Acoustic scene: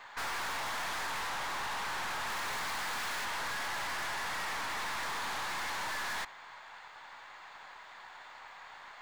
street